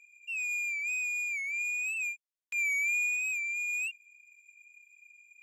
Third Bird Synth 02
Alien birds warbling.
fauna, birdsong, tweeting, tweet, chirping, synth, synthetic, birds, model, throat, resonant, unnatural, bird, chirp, howl